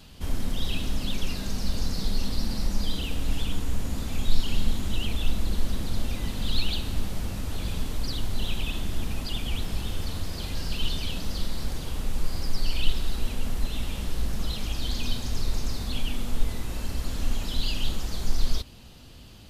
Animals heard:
Black-and-white Warbler, Black-throated Blue Warbler, Ovenbird, Red-eyed Vireo